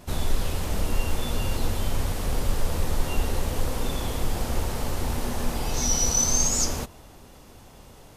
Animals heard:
Barred Owl, Blue Jay, Hermit Thrush